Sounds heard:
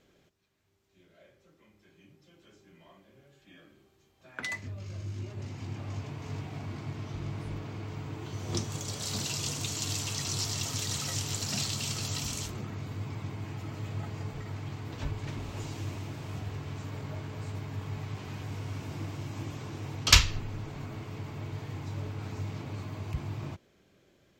door open close, microwave, running water